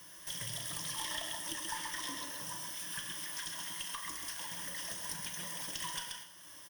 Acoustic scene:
kitchen